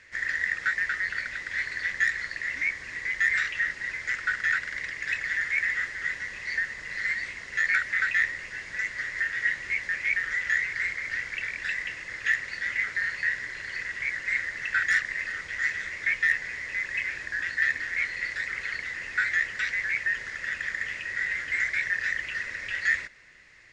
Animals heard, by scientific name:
Boana bischoffi, Boana leptolineata, Leptodactylus latrans, Sphaenorhynchus surdus